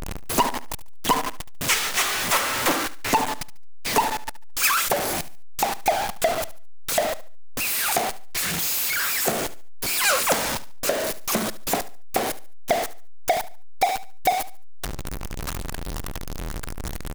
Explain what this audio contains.
Pop and Suck 1
Pop and suck sounds. Various different versions. Made with the mouth but applicable for many other applications. Great for animations, comedy etc...
Audia Technica Series 40 Mic Slight natural room reverb.
cork, popping